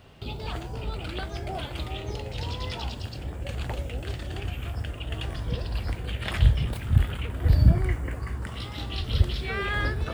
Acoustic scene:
park